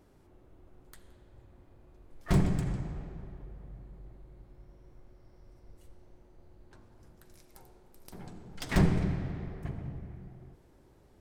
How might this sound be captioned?
Big Metallic door
Recorded this sound with a Zoom H4n pro on Silo-auto in Oporto, Portugal.
closing, door, doors, metallic-door, open, outdoor, shut, slam